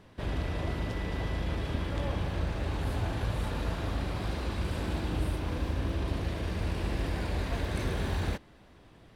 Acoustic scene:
street